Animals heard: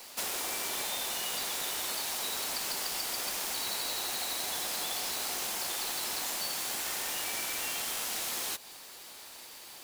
Black-throated Blue Warbler, Hermit Thrush, Ovenbird, Winter Wren